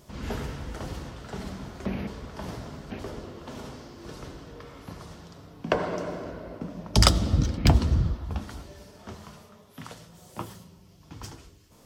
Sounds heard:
door open close, footsteps